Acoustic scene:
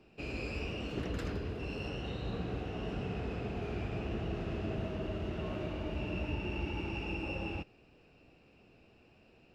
subway station